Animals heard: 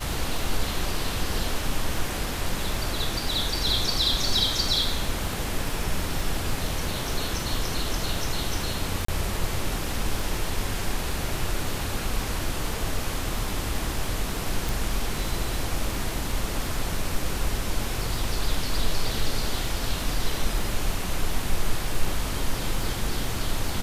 Black-throated Green Warbler, Ovenbird